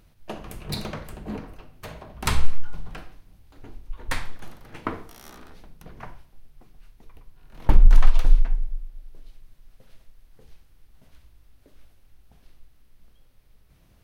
Door Steps 1
A person unlock, open a door and step inside
corridor, door, key, lock, steps